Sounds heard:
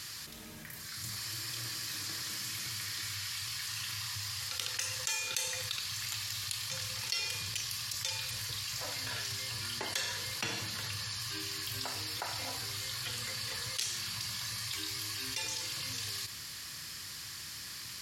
cutlery dishes, phone ringing, running water